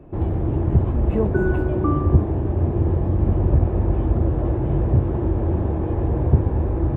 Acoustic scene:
car